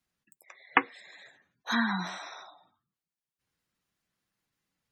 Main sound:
sigh